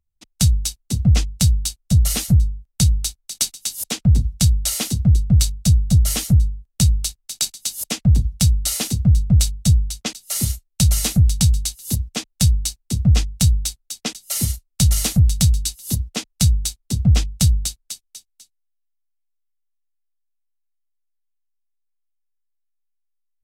gitan-drums
drums, full